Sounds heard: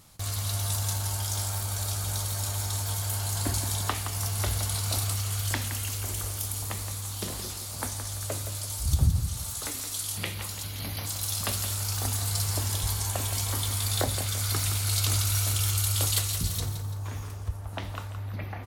footsteps, microwave, running water